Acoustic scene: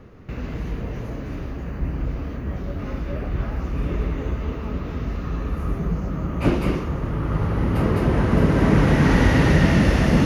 subway station